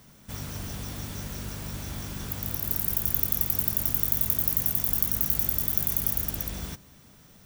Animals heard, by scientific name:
Conocephalus fuscus